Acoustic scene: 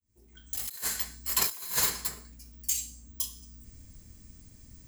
kitchen